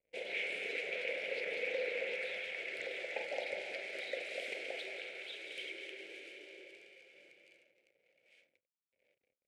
CR VampireStaked
Vampire staking sequence - vampire melts into goo
melt, sizzle, vampire